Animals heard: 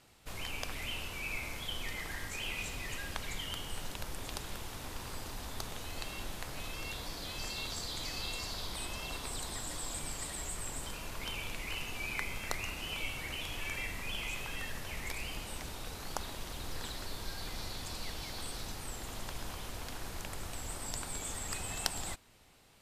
Black-and-white Warbler, Eastern Wood pewee, Ovenbird, Red-breasted Nuthatch, Rose-breasted Grosbeak